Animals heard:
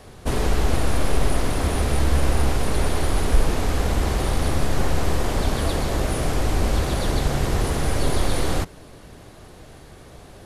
American Goldfinch